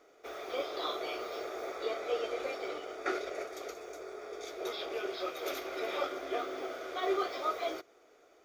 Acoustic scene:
bus